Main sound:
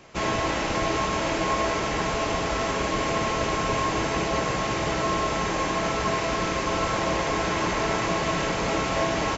fan